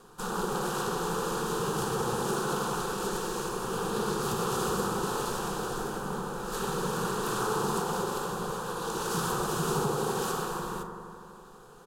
Kookkaat aallot hiekkarantaan / Bigger waves on the beach
Järven isohkot aallot lyövät rantaan, veden kohinaa.
Paikka/Place: Suomi / Finland / Puruvesi
Aika/Date: 04.07. 1994
Soundfx, Yleisradio, Tehosteet, Field-Rrecording, Lake, Suomi, Finland, Vesi, Water, Yle, Finnish-Broadcasting-Company